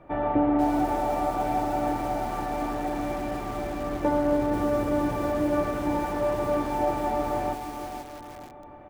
Emotional Music
Genre: Abandoned Land.
Track: 70/100
Emotional washed pads.
Pads, Drama, Emotional, Piano, Synth